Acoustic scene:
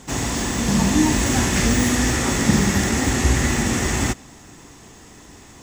cafe